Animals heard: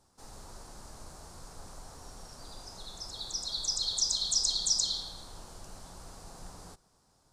Black-throated Green Warbler, Ovenbird